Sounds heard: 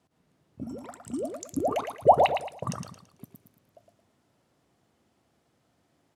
water, liquid